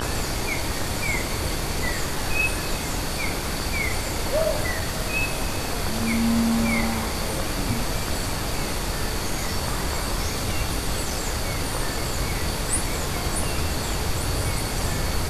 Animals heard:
Yellow-backed Oriole, unidentified bird